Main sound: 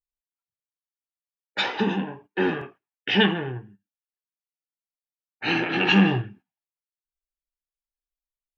throat clearing